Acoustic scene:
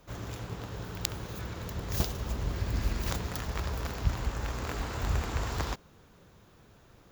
street